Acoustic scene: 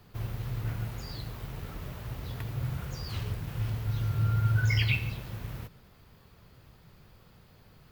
park